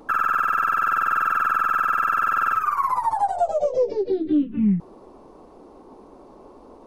Flying Car - Full Stop Fly
AUDACITY
For left channel:
- Cut silence before (0.000s to 0.046s), middle (0.096 to 0.228), and after (0.301 to 0.449) sound
- Cut middle part 0.130 to 0.600
- Effect→Change Speed
Speed Multiplier: 0.800
Percent Change: –20.000
- Effect→Equalization
(18 dB; 20 Hz)
(18 dB; 800 Hz)
(–18 dB; 2000 Hz
(–26 dB; 11 000 Hz)
- Effect→Change Speed
Speed Multiplier: 1.700
Percent Change: 70.0000
- Effect→Repeat…
Number of repeats add: 70 (50 for fly, 20 for stop fly)
Select repeats 30 to 50 (2.464s - 3.431s)
- Effect→Sliding Time Scale/Pitch Shift
Initial Temp Change: 0%
Final Tempo Change: –50%
Initial Pitch Shift: 0%
Final Pitch Shift: –50%
- Effect→Sliding Time Scale/Pitch Shift
Initial Temp Change: 0%
Final Tempo Change: –50%
Initial Pitch Shift: 0%
Final Pitch Shift: –50%
- Effect→Sliding Time Scale/Pitch Shift
Initial Temp Change: 0%
Final Tempo Change: –50%
Initial Pitch Shift: 0%
Final Pitch Shift: –50%
For right channel:
- Tracks→Add New→Mono Track
- Copy left track and paste at 0.010 s